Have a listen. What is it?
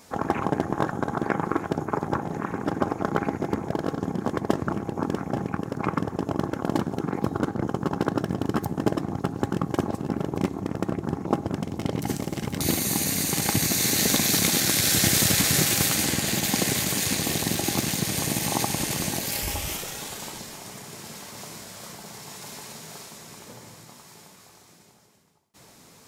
Coffeemaker making coffee and spilling it
A moka pot making coffee and spilling it
coffee, coffeemaker, coffee-pot, spill